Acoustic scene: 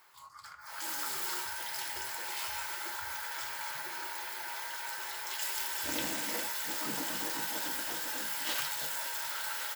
restroom